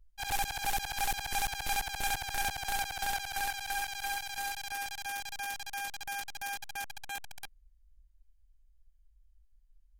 Massive as a sound
converted, glitch, noise, white